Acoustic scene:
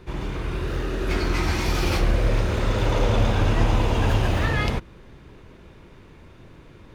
residential area